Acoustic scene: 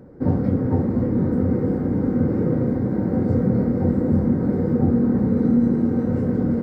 subway